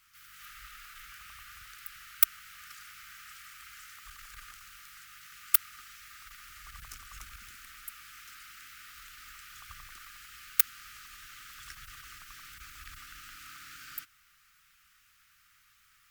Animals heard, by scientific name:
Poecilimon ornatus